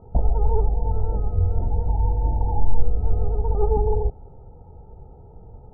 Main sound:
mosquito